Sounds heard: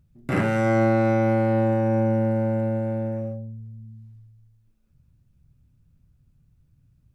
bowed string instrument, musical instrument, music